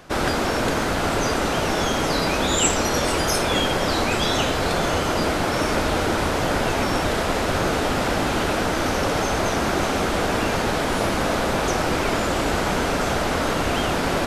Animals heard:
Rufous-breasted Wren